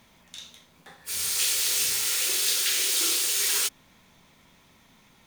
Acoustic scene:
restroom